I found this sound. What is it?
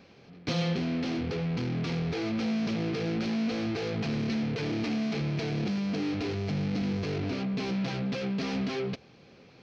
Rock Beat
I was looking through some old files and found this song I made on garageband back in 2015 around the same time as my older popular songs on here.. :) I feel like this song is a good one for any intro to like a podcast, short film or whatever you want. Please if you use it in anything put the link to this download as well as "By Cody Cardinal" beside it.. also additionally you can send me a message so i can see it in use if you would like. :) Hope you enjoy it!
- Cody
Beat, Garageband, Intro, Music, Rock